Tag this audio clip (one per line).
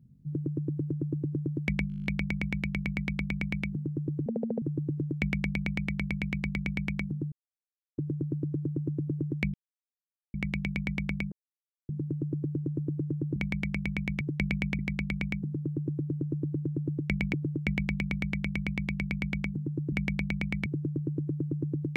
univox
drum-machine
korg
analog
mini-pops
bd
toms
bonk
vintage
drums
bassdrum